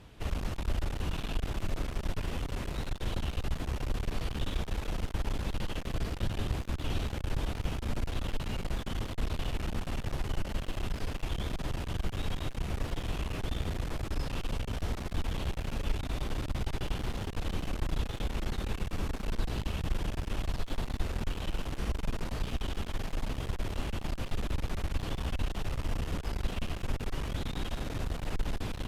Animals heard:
Red-eyed Vireo